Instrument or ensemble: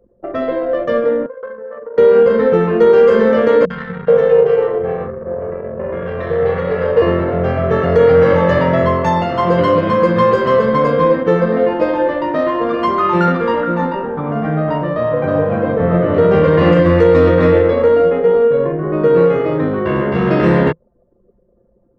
solo piano